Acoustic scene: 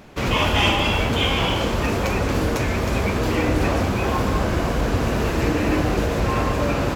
subway station